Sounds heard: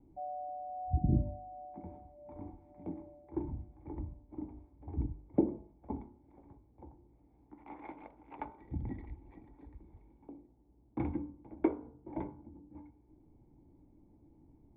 bell ringing, door open close, footsteps, keychain